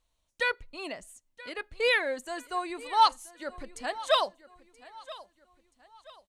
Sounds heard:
female speech and woman speaking, yell, speech, human voice, shout